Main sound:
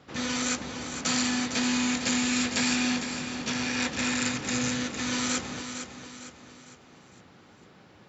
slide rail